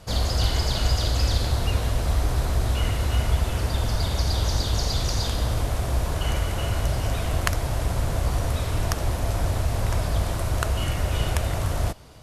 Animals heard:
Ovenbird, Red-bellied Woodpecker